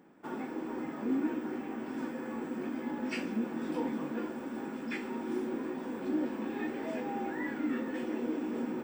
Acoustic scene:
park